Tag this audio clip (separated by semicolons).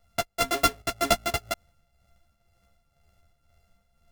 percussion; ms10; mono; synth; korg; ms-10